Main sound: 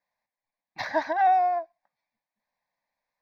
laughter